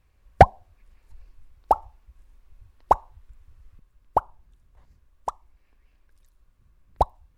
Plopping Plop Popping
bubble, bubbles, mouth, plop, plopping, plops, pop, popping, verbal, water